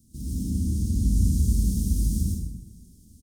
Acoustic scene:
street